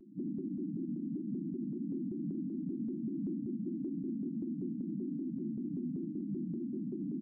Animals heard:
Black-and-white Warbler, Black-throated Blue Warbler, Eastern Wood pewee, Red-eyed Vireo